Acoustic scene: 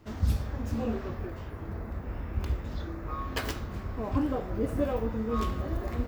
residential area